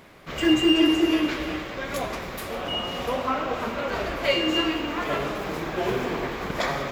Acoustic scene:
subway station